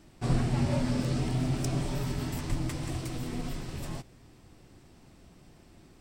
Ambience of the takeoff pad in an airport. Recorded with the Marantz PMD 661 MKII internal stereo mics.
aeropuerto, airport, ambiance, ambience, ambient, ambiente, avi, avion, despegue, field-recording, n, pista-de-despegue, soundscape, spain, takeoff-pad